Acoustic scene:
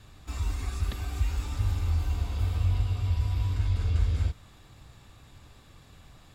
car